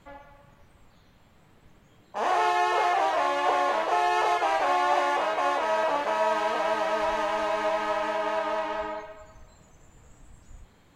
Hunting horn - Duo
Two hunting horns playing duo in the woods. Exterior recording - Mono.
Recorded in 2003.
Hunting, hunt, music, horn